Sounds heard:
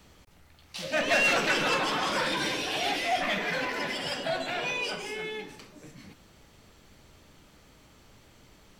crowd, human group actions